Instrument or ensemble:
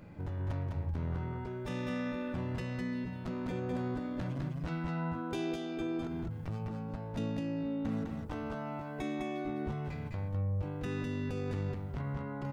acoustic guitar